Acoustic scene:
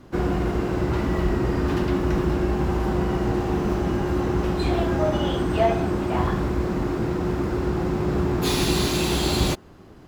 subway